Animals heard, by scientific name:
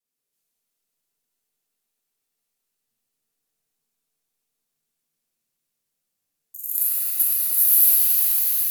Callicrania ramburii